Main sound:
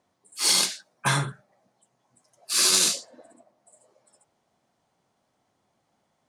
sniff